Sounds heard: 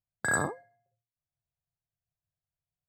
chink and clink, glass